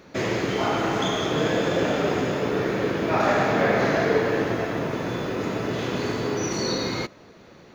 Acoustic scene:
subway station